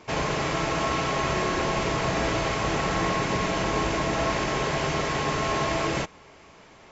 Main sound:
fan